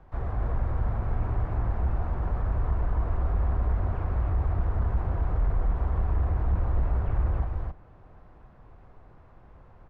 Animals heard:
Gray Catbird